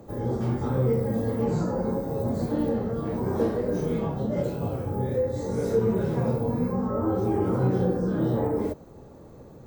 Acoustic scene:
crowded indoor